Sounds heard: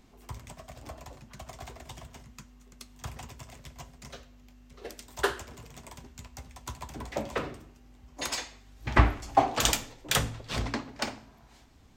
keyboard typing, window open close